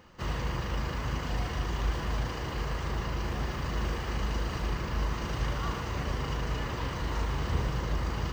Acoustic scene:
residential area